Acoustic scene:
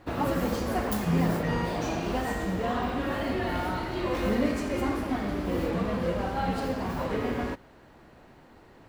cafe